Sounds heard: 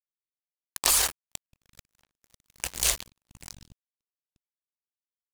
tearing